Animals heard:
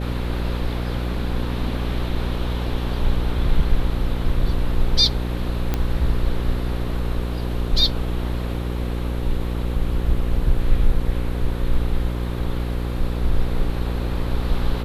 Hawaii Amakihi